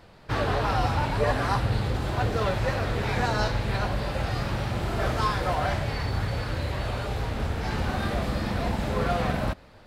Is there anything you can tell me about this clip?
SEA 16 Vietnam, Hanoi, Street atmo at Steet restaurant (binaural)
Street ambience in the old quarter of Hanoi / Vietnam in the evening. Dense atmosphere, busy, many people talking (asian languages), traffic passing by, honking.
Binaural recording.
Date / Time: 2017, Jan. 23 / 21h27m
binaural, asia, people, field-recording, traffic, street-ambience, city, hanoi, ambience, vietnam